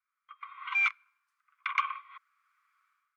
buzzer feeback
The feedback when hanging up the phone of a door buzzer. Recorded outdoor with a zoom H4 and a sennheizer long gun microphone.
buzzer, door